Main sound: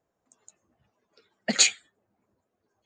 sneeze